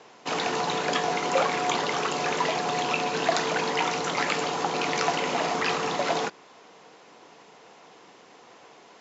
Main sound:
pump